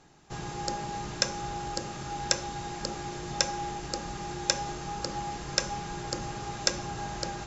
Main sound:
valve